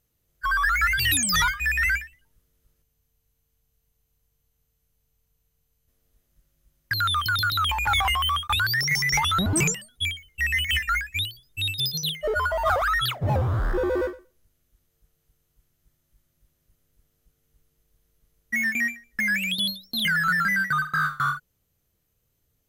tiedonymppaaja - knowledge forcer
scifi sound used as some kind of knowledge transfer into brain. Canbe used as some kind of computer system or other scifi thing.
scifi, space